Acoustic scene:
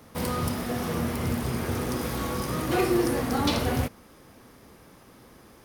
restaurant